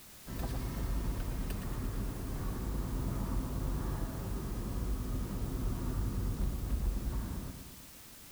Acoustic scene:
car